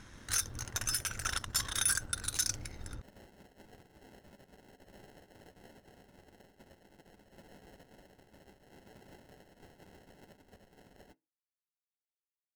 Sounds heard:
keys jangling, domestic sounds and home sounds